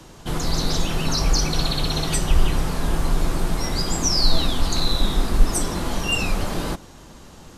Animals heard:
Rufous-collared Sparrow